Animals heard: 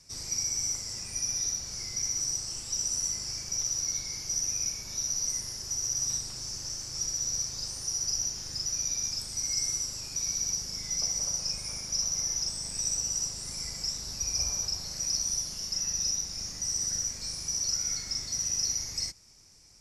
Black-faced Antthrush, Hauxwell's Thrush